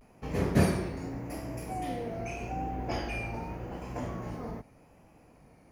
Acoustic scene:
cafe